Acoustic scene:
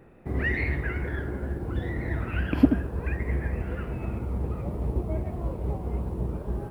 residential area